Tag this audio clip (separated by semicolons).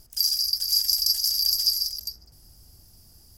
bell; ring; ringing